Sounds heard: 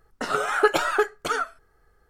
cough, respiratory sounds